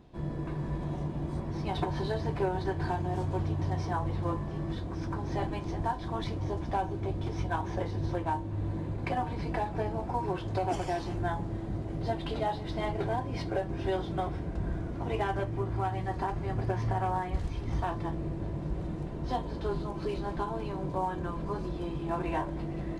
Plane (Tap Portugal) Landing in Lisbon. With flight attendant speaking at the end.
lisbon, talking, flaps, announce, flight, landing, plane, attendant